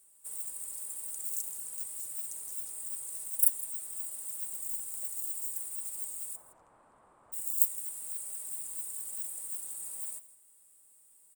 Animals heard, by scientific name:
Tessellana tessellata